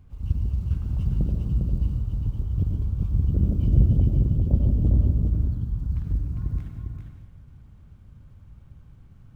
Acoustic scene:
park